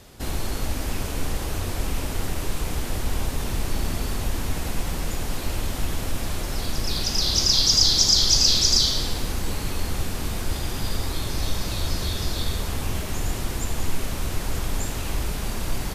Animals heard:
Black-capped Chickadee, Black-throated Green Warbler, Ovenbird